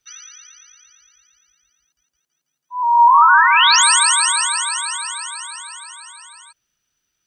Sci Fi Wooshes ascending 02
3/5 - a retro sounding warp/woosh sci-fi sound effect with delay.
up, underwater, delay, space, sfx, digital, whoosh, future, sound-effect, sci-fi, woosh, effect, soundesign, ascending, magic, warp, synth, fx, electronic, TV, retro